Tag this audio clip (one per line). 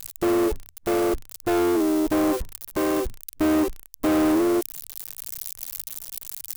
loop
reggae
upstrokes